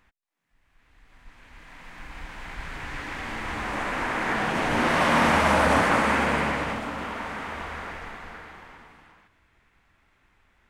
car coming 3
car outside circulation
circulation, outside